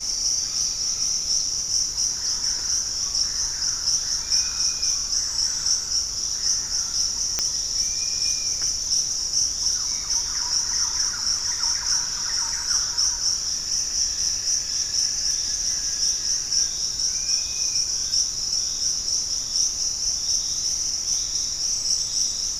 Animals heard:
Black-faced Antthrush, Buff-throated Woodcreeper, Dusky-capped Flycatcher, Fasciated Antshrike, Ringed Woodpecker, Thrush-like Wren, unidentified bird